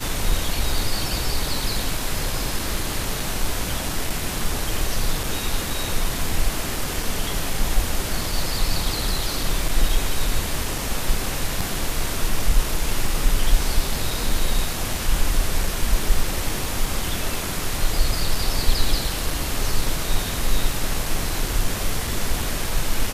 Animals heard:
Mountain Chickadee, Yellow-rumped Warbler